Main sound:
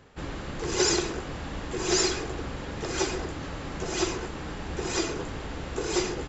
slide rail